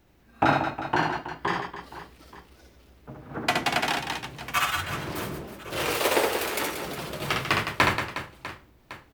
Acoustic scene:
kitchen